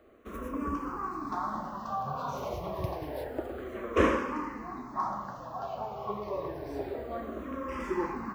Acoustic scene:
crowded indoor